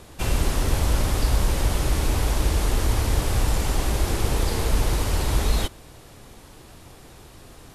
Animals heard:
Eastern Phoebe, Veery